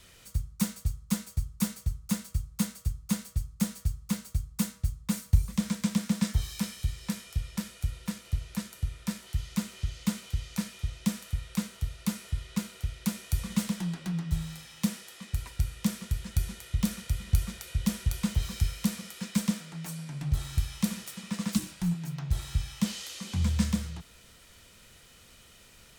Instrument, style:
drum kit, rock